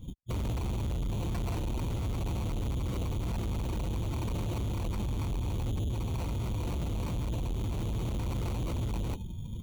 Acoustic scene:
car